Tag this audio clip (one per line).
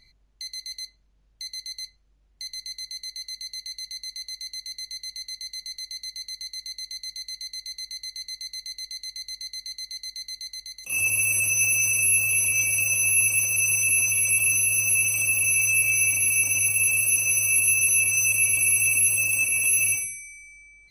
alarm
clock
compression
sample